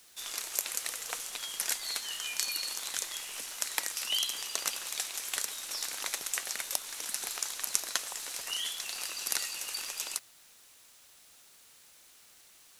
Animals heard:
Apapane, Iiwi